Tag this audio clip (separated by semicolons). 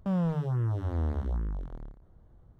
analog; analog-percusion; bass; drum; filter; percussion